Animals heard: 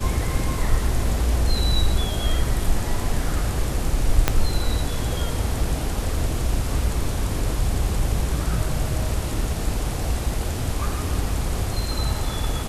Black-capped Chickadee